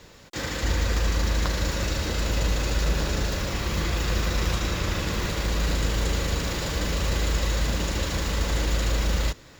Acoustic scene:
street